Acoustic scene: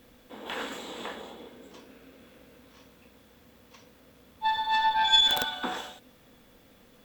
elevator